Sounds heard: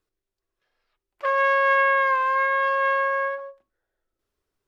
trumpet, brass instrument, musical instrument, music